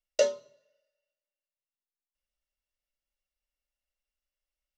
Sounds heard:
cowbell, bell